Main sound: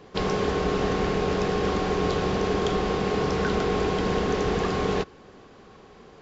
pump